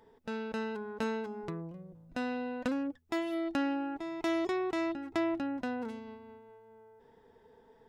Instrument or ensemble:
acoustic guitar